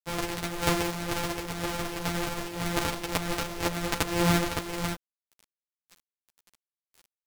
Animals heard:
Iiwi, Omao